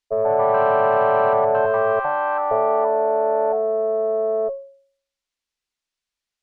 An equal tempered major chord followed by a chord with just intonation applied.